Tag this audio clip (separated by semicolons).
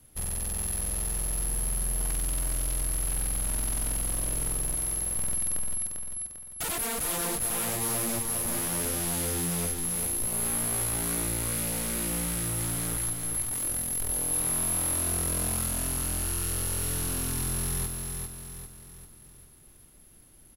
glitch; loud; RAWdata